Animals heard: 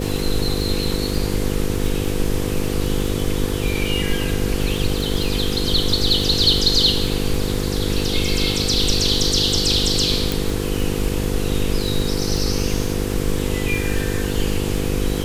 Black-throated Blue Warbler, Ovenbird, Scarlet Tanager, Veery, Wood Thrush, Yellow-rumped Warbler